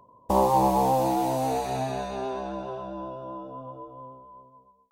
Volca FM Sound2
Korg Volca FM
FM, sound, synthesizer